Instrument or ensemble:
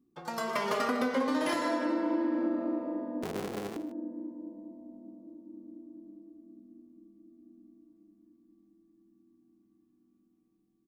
dan tranh